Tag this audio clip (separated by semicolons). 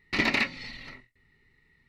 contact-mic; machine; percussion; field-recording